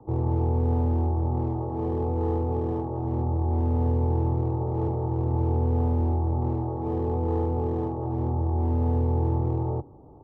s piano fours pad loop
Should be almost seamless.
loop, pad, piano, synth